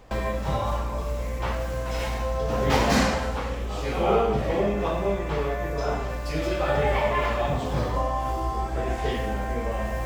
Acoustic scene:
restaurant